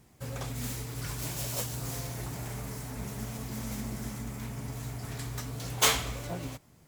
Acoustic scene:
cafe